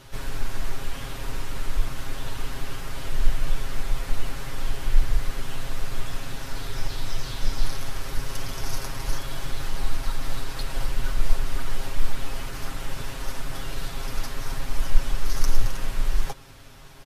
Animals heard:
Ovenbird